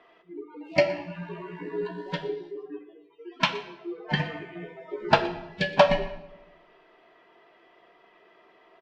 here's some popcorn popping in a microwave. for reasons I cannot control, there is background noise.